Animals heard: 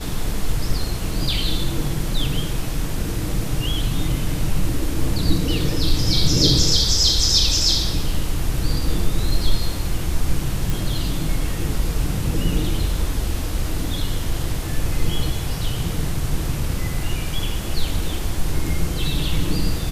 Blue-headed Vireo, Eastern Wood pewee, Hermit Thrush, Ovenbird